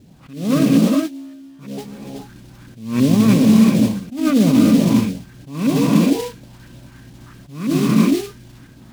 hmmm question 2
A man saying "hmm?" a few different ways
man, hm, question, hmmm, hmm, male